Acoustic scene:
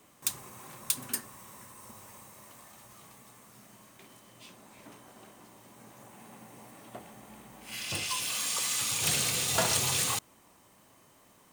kitchen